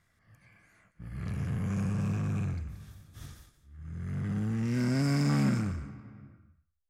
One of the "Bull" sounds I used in one play in my theatre.